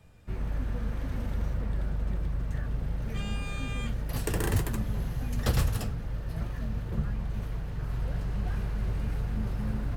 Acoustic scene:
bus